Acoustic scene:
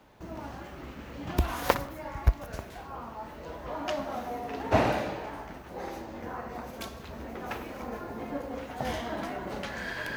crowded indoor